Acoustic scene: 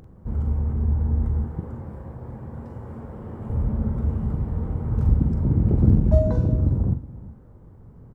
car